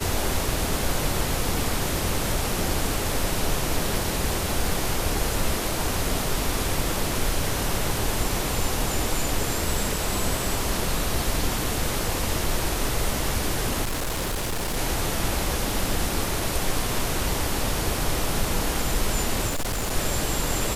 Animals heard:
Golden-crowned Kinglet